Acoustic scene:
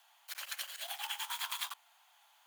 restroom